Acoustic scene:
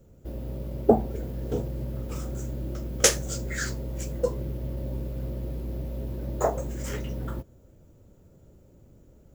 kitchen